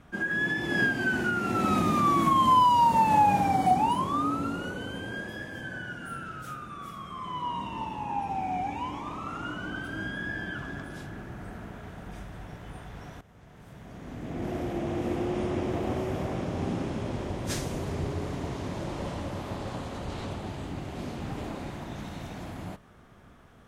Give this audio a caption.
Fire Truck Passing
This is another stereo recording of an emergency vehicle passing. This time it's a fire truck. Enjoy and download.